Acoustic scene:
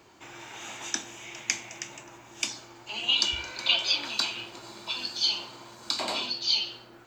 elevator